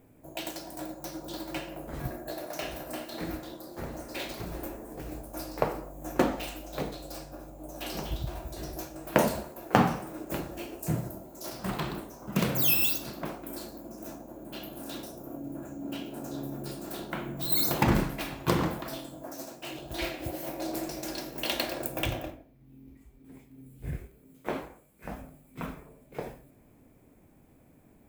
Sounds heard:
footsteps, running water, window open close